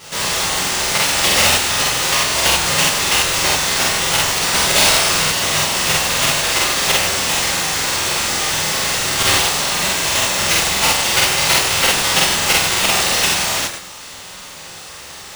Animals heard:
Common Bulbul, Yellow-breasted Apalis